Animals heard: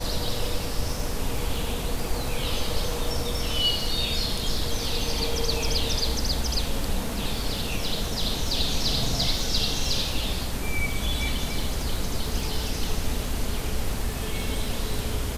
Black-throated Blue Warbler, Chestnut-sided Warbler, Eastern Wood pewee, Hermit Thrush, Indigo Bunting, Ovenbird, Red-eyed Vireo, Wood Thrush